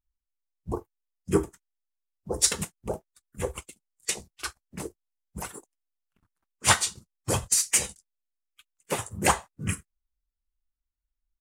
Just want some justice for insectoids. Did a couple more insectoid speeches. This one is normal, the other has reverses in it to sound scarier.
•√π÷¶∆°^